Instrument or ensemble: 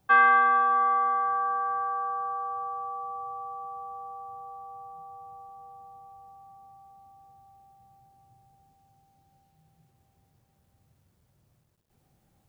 tubular bells